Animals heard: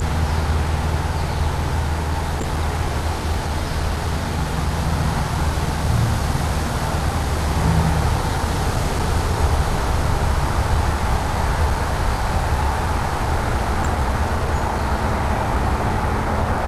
unidentified bird